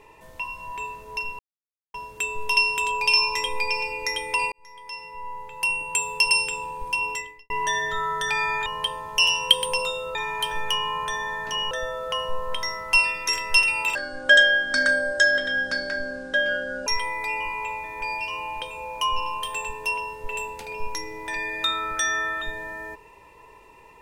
Melodic wind chimes; faint wind noise in the background.
chimes, windchimes